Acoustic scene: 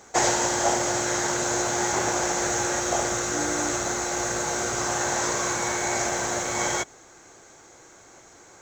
subway